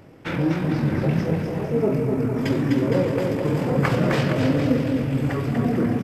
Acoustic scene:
crowded indoor